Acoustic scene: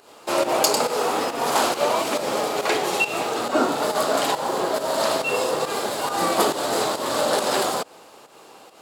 crowded indoor